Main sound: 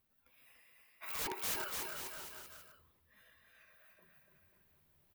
sneeze